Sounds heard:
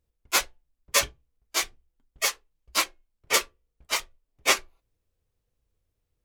squeak